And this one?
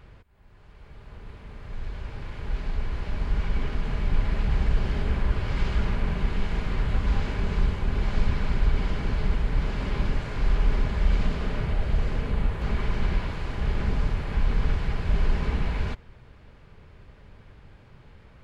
Omnia, flare noise 2
The second recording of the massive flare at the Sasol complexes of Natref refinery and Omnia fertilizer processing unit. You can here the massive flare 30 meters in front of me, the flare burns any toxic gasses witch are released during the production of fertilizer. Recording mode: binaural stereo. Chane used: Sound professionals sp-tfb2 into Zoom H4NPro.
flame, hot, burn, field-recording, rumble, gas, fire, rumbling, flare, industrial, combustion, flames, toxic, burning